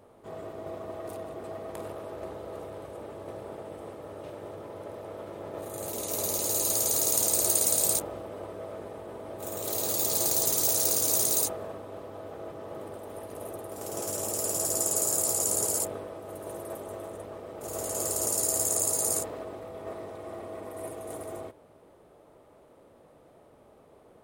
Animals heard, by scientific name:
Chorthippus biguttulus